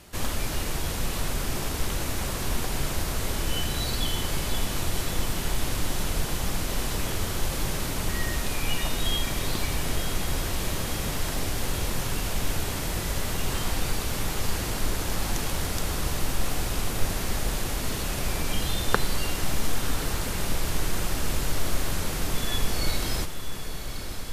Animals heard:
Hermit Thrush